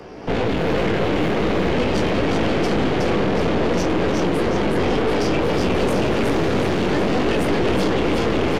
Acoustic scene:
subway